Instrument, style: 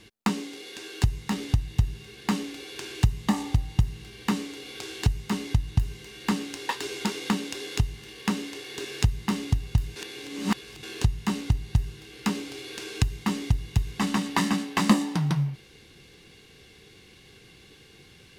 drum kit, rock